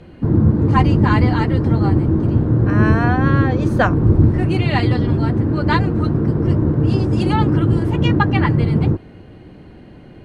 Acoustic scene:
car